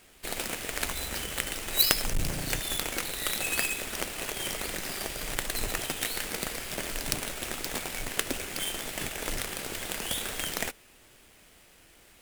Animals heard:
Apapane, Iiwi